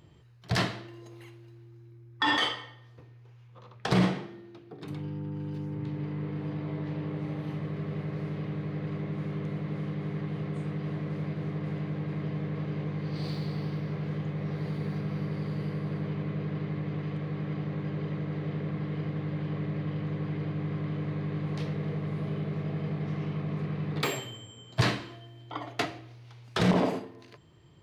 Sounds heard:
cutlery dishes, microwave